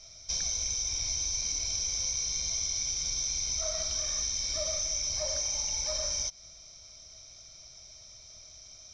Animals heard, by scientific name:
Physalaemus cuvieri